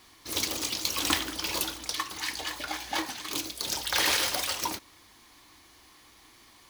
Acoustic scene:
kitchen